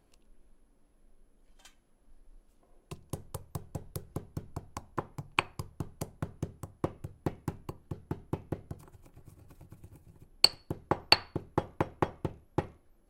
Mortar and pestle cooking; loud
Grinding food with mortar and pestle.
chef, pestle, cook, cooking, preparing, food, pounding, mortar, percussion